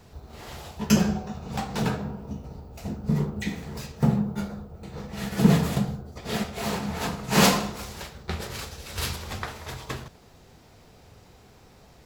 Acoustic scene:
restroom